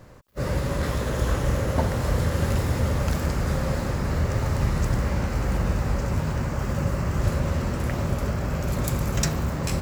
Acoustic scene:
residential area